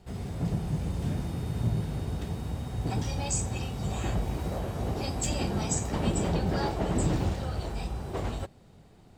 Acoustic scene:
subway